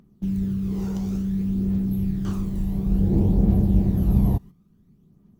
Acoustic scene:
elevator